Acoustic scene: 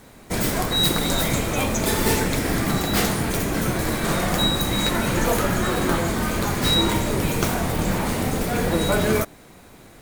subway station